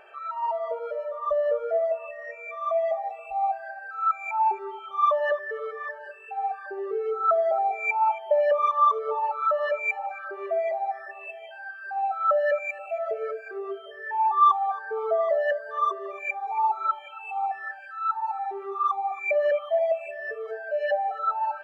A longish synth Arp for anyone to use, pitch shift or mangle if you will, done using a vst called "Easy Jupit8r" and waves abbey road tape simulator